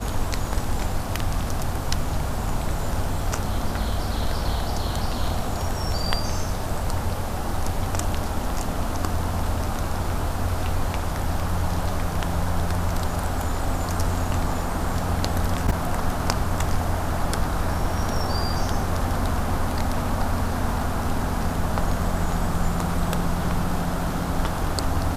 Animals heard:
Black-throated Green Warbler, Blackburnian Warbler, Ovenbird